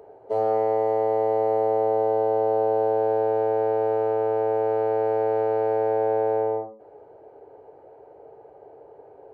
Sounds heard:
wind instrument and woodwind instrument, musical instrument, music